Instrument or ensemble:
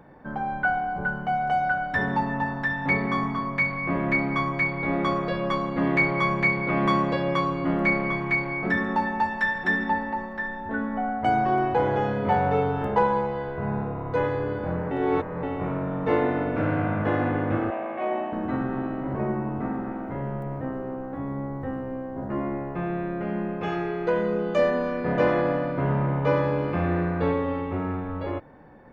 solo piano